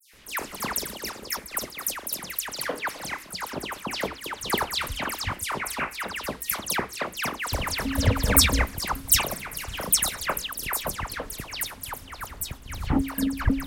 sonicpostcards-SGFR-léandre,yaël
sonicpostcards produced by the students of Saint-Guinoux
france, saint-guinoux, sonicpostcards